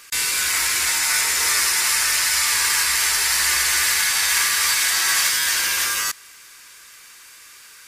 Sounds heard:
domestic sounds and home sounds